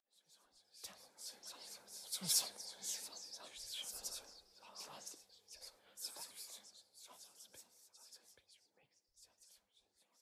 whispers-supernatural
overlayed whispers with moderate echo and delay. enjoy.